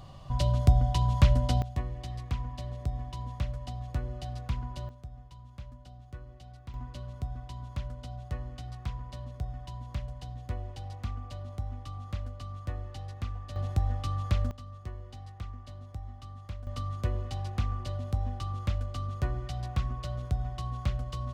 bells electronic loop.
synth list:sylenth,massive,ableton live.